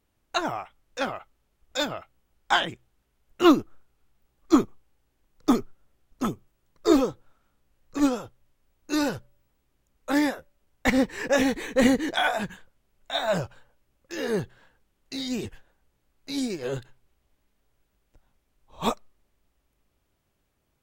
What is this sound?
Grunts - Male
Male, Gay, Grunts